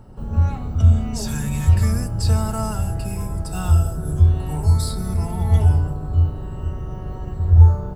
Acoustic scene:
car